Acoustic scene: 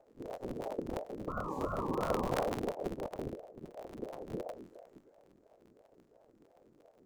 park